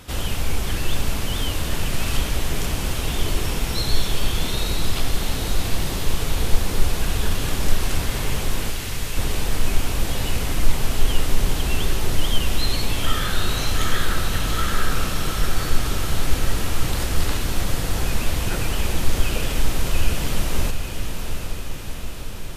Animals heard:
American Crow, American Robin, Black-throated Green Warbler, Eastern Wood pewee, Red-eyed Vireo, Scarlet Tanager